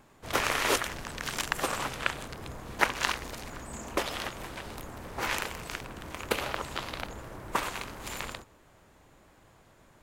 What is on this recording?
Person slowly walking on gravel path in a city. Recording made on a cemetery in Utrecht, Netherlands.